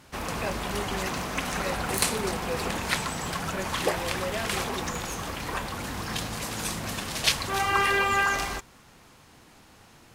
Cieszyn street Wenecja
The ambience of Wenecja str. The sound of a small river Młynówka, city Cieszyn. In the background you can hear cars and a talking family.
October 2021.